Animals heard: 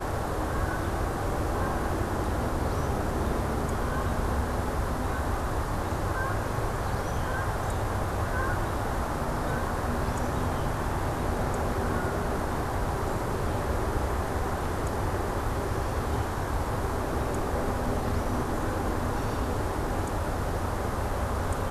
Canada Goose